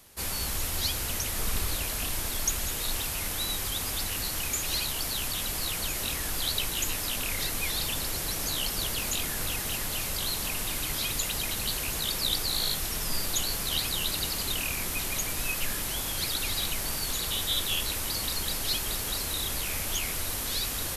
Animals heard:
Eurasian Skylark, Hawaii Amakihi